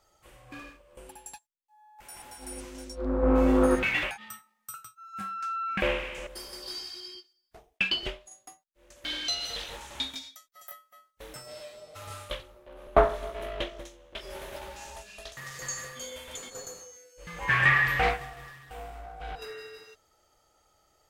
Homage to K. Stockausen. Sequence generated via computer synthesis.